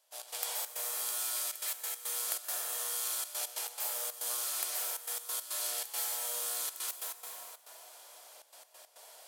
Jacob's ladder (electricity)
Recorded with a Zoom H2n in Washington state. Perfect for science fiction sfx.